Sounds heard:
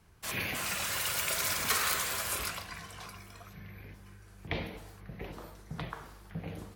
footsteps, running water